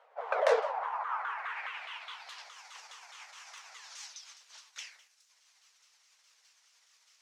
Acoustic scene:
restroom